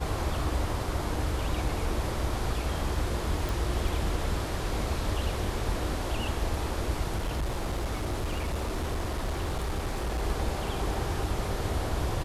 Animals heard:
Red-eyed Vireo